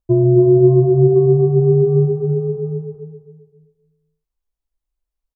Modified bowl bell sound. pitch shifted up over the length of the tone.
ascending-sound, bells, bell-sequence, bowl-bells, sonic-phrase, temple-bells